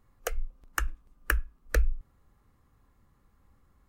Switch Noises
light, switch, button, flicker